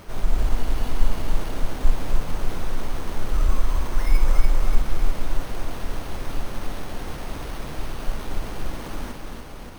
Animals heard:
Black-throated Green Warbler, Yellow-rumped Warbler